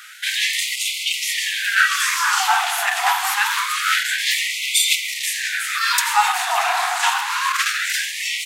Makarska City Life
Spontaneous recording of City Life in Makarska, Croatia [2017-07-04].
Soundscape is very noisy, chaotic with many people voices, and if you are concentrated enough, you can notice the multiculti atmosphere.
I advice to use the headphones.
city, field-recording, fun, night, people, street